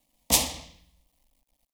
Studio B Near
Impulse response of Studio B at Middle Tennessee State University. There are 4 impulses of this room in this pack, with various microphone positions for alternate directional cues.
Ambience, Impulse, IR, Response, Reverb, Room